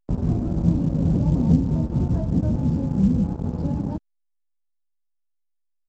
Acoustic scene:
subway